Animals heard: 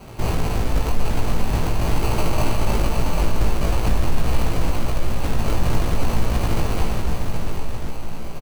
Chestnut-sided Warbler, Pine Warbler, Tufted Titmouse, Wood Thrush